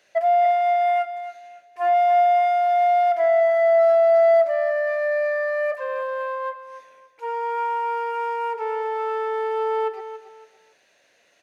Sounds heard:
wind instrument and woodwind instrument, musical instrument, music